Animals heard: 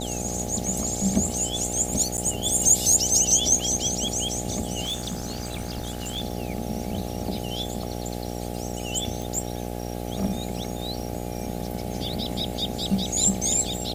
Gabar Goshawk, Red-cheeked Cordonbleu, Scarlet-chested Sunbird